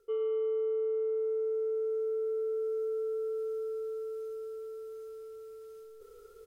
Sample of a demung key from an iron gamelan. Basic mic, some compression, should really have shortened the tail a bit. The note is pelog 5, approximately an 'A'
demung, gamelan, pelog